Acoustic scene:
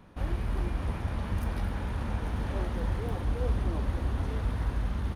street